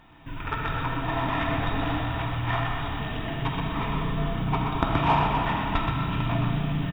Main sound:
mosquito